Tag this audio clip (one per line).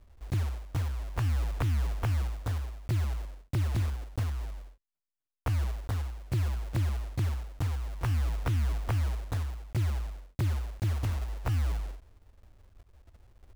140bpm
beat
drumloop
techno